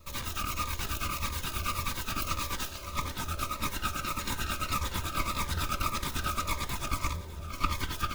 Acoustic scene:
restroom